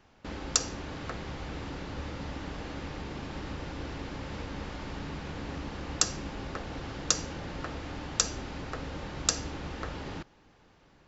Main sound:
valve